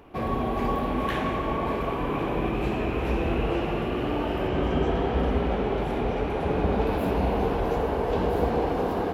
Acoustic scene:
subway station